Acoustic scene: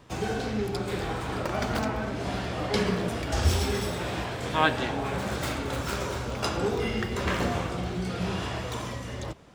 restaurant